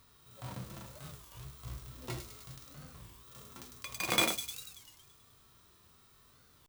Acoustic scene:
kitchen